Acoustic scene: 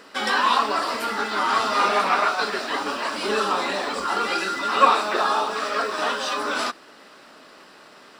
restaurant